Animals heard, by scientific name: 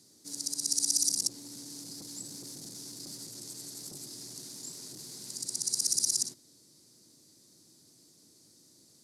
Chrysochraon dispar